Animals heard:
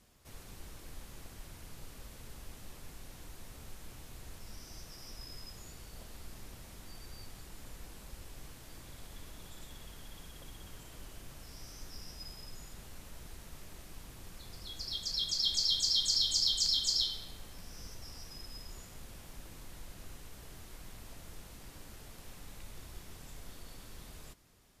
Black-throated Green Warbler, Hairy Woodpecker, Ovenbird